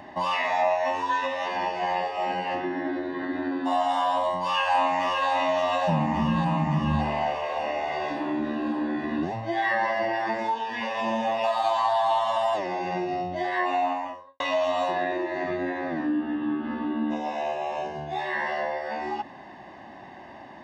scream variable speed comb
comb, fx, processed, scream, singing, string